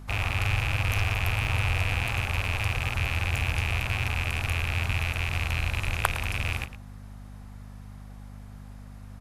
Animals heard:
Black-capped Chickadee